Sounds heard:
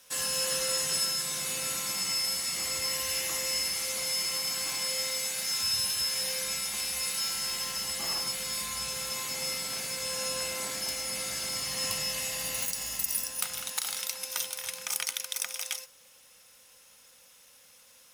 keychain, vacuum cleaner